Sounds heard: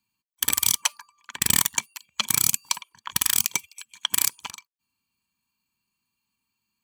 clock, mechanisms